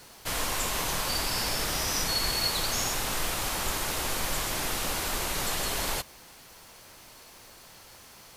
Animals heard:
Black-throated Green Warbler